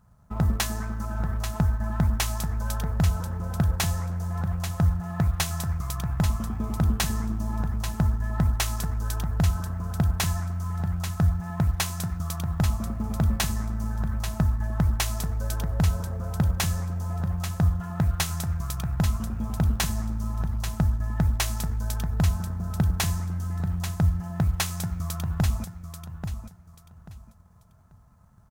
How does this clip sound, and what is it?
Rhythmic Game Menu Ambience
A cool ambient melody for gameplay or as menu music - created using FL Studio.